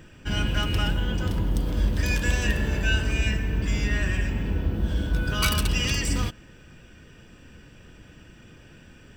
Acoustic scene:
car